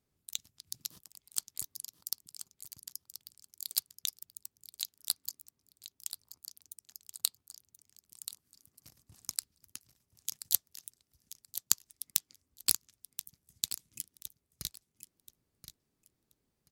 pillboardplastic handlingnoises tear
The board where the pills are held is handled. In the end the board is slowly teared thread by thread.
board, foley, handling, medicine, pill